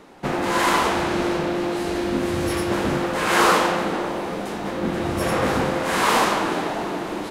Field recording from Whirlpool factory in Wroclaw Poland. Big machines and soundscapes